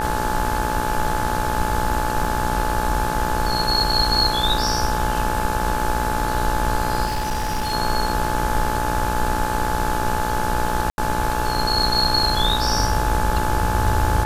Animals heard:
Black-throated Green Warbler